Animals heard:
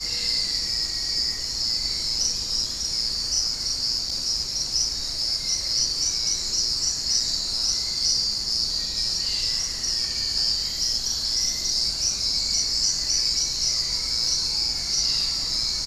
Black-faced Antthrush, Cobalt-winged Parakeet, Dusky-throated Antshrike, Hauxwell's Thrush, Mealy Parrot